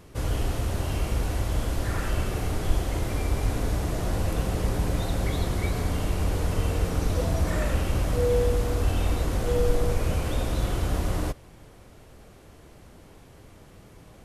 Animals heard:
Mourning Dove, Red-bellied Woodpecker, unidentified bird